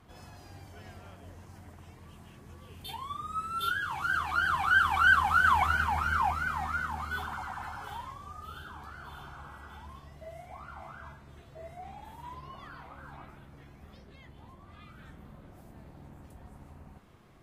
The excitement builds as the Olympics Womens Cyclists pass Newark Lane, Ripley, Surrey on 29th July 2012 preceded by Police motorcyclists getting the crowd going and Olympics vehicles.